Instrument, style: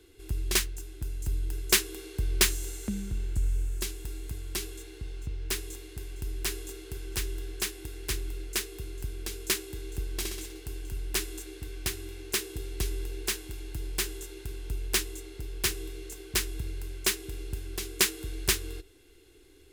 drum kit, latin